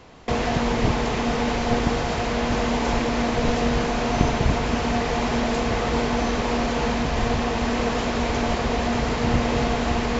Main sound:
fan